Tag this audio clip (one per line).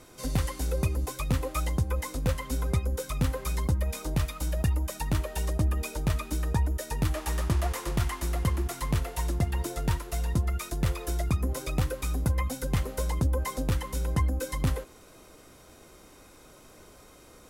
loop
thick
backgroud